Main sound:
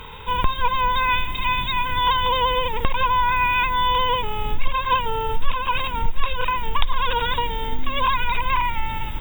mosquito